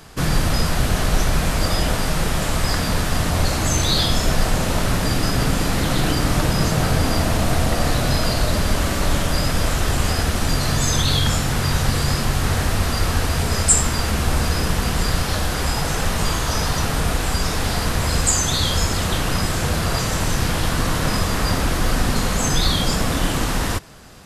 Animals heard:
Rufous-capped Warbler